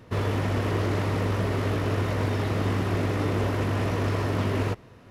rumble of an engine, maybe a compressor of some kind. Sennheiser ME62 > iRiverH120 /retumbar de una maquina, un compresor quizás
rumble, motor, house